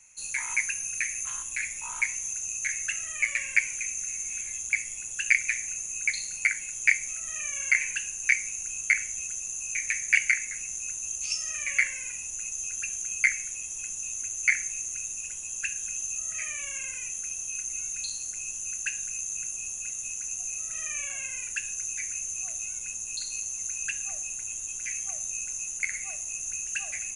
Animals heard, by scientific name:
Dendropsophus minutus, Dendropsophus nanus, Leptodactylus podicipinus, Physalaemus albonotatus, Physalaemus cuvieri, Pithecopus azureus, Scinax fuscovarius